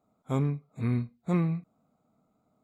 a variation of short hums